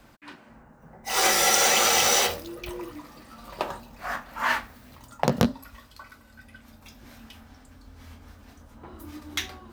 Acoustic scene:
restroom